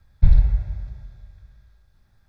Kick Of God Bed 030
drum, god, home, kick, kit, pack, record, trash